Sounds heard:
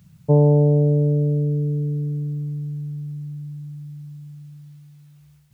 bowed string instrument, musical instrument, music